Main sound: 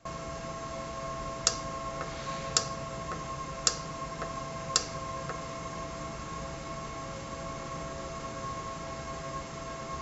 valve